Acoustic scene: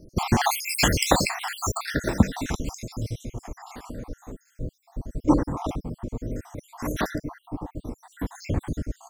elevator